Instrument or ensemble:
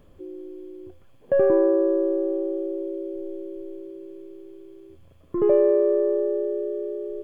electric guitar